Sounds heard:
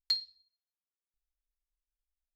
marimba and xylophone, mallet percussion, percussion, musical instrument, music